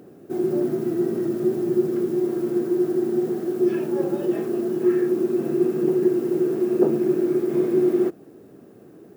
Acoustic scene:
subway